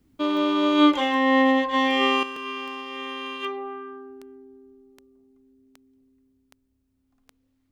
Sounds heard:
bowed string instrument, musical instrument, music